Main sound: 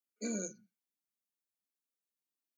throat clearing